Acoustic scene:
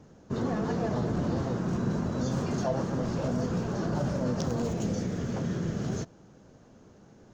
subway